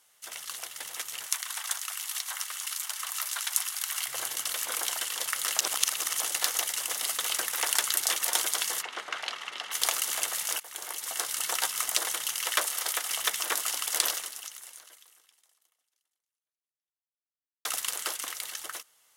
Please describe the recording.
rain in gutter large drops splat
recorded with Sony PCM-D50, Tascam DAP1 DAT with AT835 stereo mic, or Zoom H2